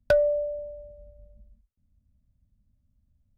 SanzAnais 74 D4 doux b
a sanza (or kalimba) multisampled